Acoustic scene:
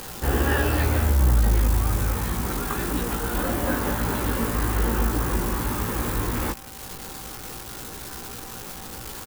street